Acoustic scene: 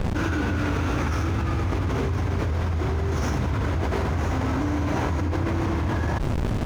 street